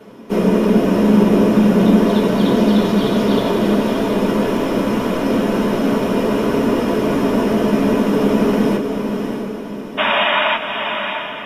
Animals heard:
Ovenbird